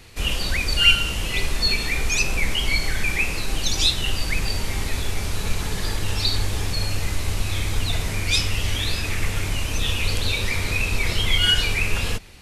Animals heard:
Iiwi, Red-billed Leiothrix